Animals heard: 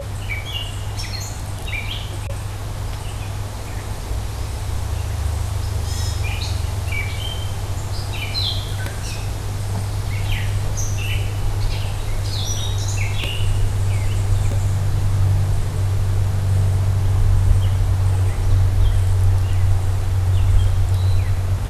Gray Catbird